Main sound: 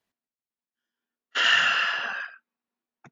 sigh